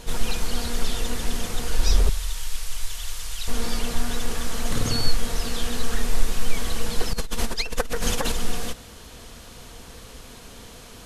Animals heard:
Chukar, Hawaii Amakihi, House Finch, Warbling White-eye